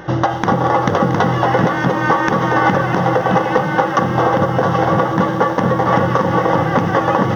7 theyam dancer goes back to shrine
Fire dancer returns to the shrine courtyard to commune with the villagers